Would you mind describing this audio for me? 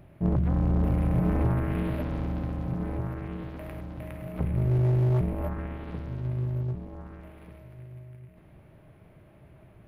Scifi Microbrute 15
From the series of scifi drones from an Arturia Microbrute, Roland SP-404SX and sometimes a Casio SK-1.
drone, dronesoundtv, sci-fi, scifi, synthesizer, microbrute, arturia